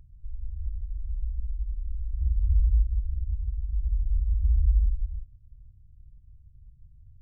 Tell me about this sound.
I filtered the flowing of the river and made it sound like a distant rumble like the storm is coming.